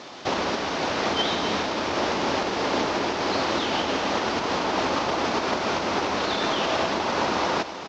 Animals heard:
Red-eyed Vireo